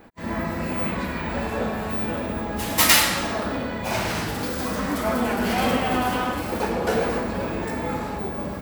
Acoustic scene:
cafe